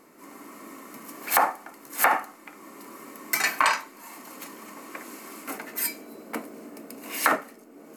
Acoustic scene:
kitchen